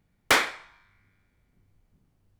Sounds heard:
clapping, hands